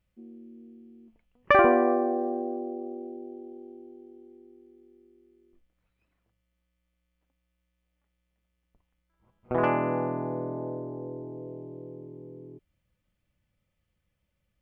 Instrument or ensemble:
electric guitar